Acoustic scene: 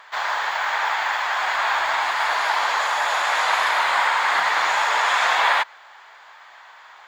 street